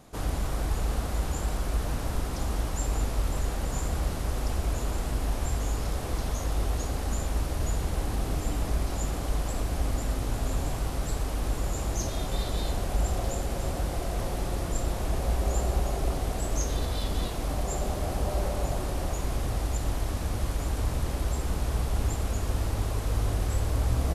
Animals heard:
Black-capped Chickadee